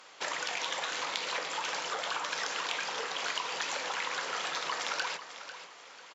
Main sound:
pump